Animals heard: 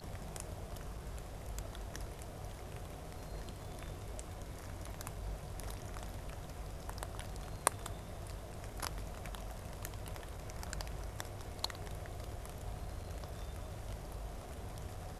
Black-capped Chickadee